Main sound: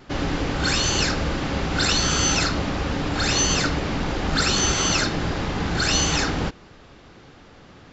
slide rail